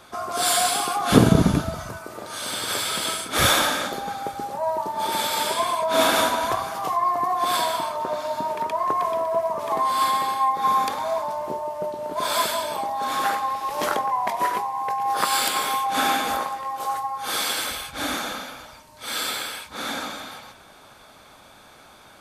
Walking On Snow
Last Night When I went Out For Photography, I Decided To Record The Sound Of My Foots When They Was Sinking In The Snow.
snow, breath, night, winter, sreet, walking